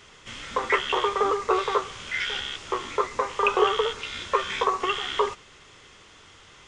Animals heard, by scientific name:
Boana bischoffi, Boana faber, Leptodactylus latrans, Scinax perereca